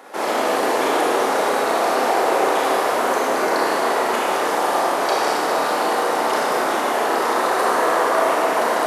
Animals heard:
Common Grackle